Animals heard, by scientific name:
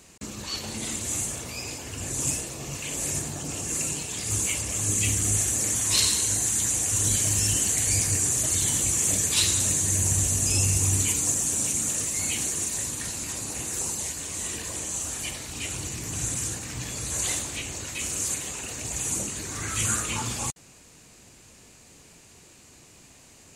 Aleeta curvicosta